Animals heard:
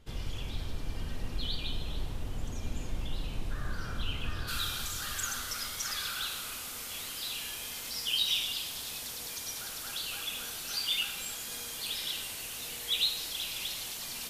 American Crow, Blue Jay, Chipping Sparrow, Eastern Kingbird, Red-eyed Vireo, Wood Thrush